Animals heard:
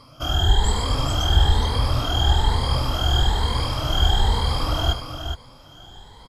Black-capped Chickadee